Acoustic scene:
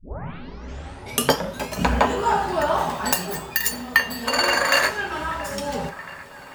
restaurant